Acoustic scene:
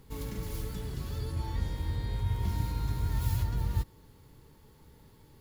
car